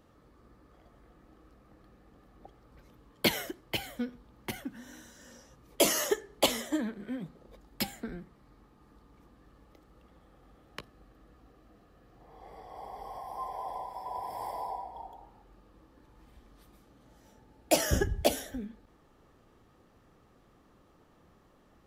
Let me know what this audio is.
I exhaled into coffee cup while feeling very spooky